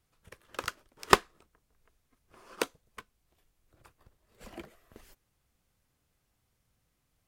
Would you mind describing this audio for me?
Box Rustling
Opening a new box and the contents. Closing the box after hearing the noises of the plastic inside the box.